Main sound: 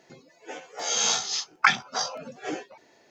throat clearing